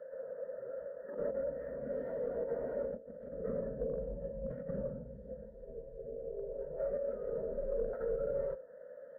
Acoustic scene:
elevator